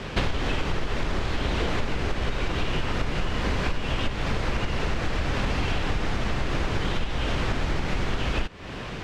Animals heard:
Red-eyed Vireo